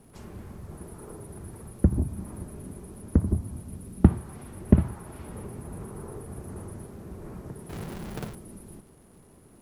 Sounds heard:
fireworks, explosion